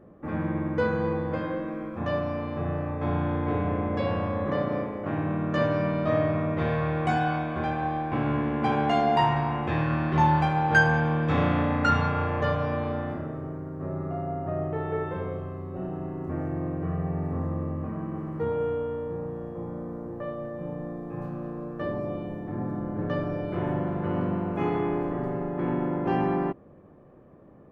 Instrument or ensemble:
solo piano